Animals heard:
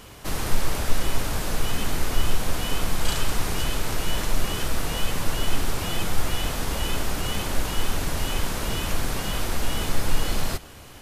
Red-breasted Nuthatch, Yellow-rumped Warbler